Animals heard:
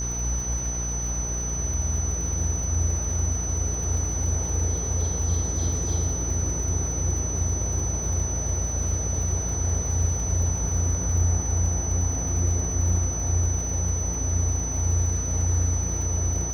Ovenbird